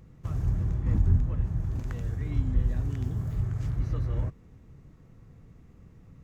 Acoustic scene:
car